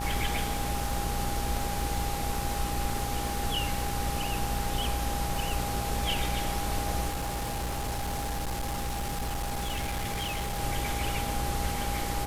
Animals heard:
American Robin, Steller's Jay